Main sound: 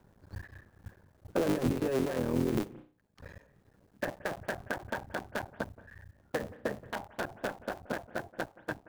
laughter